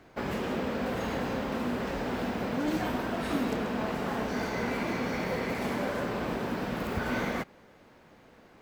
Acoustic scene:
subway station